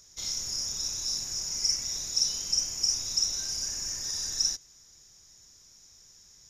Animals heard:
Bluish-fronted Jacamar, Dusky-capped Greenlet, Wing-barred Piprites